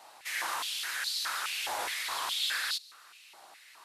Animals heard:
Common Yellowthroat